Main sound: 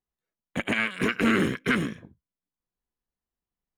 throat clearing